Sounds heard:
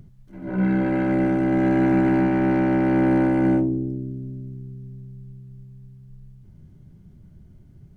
bowed string instrument, musical instrument, music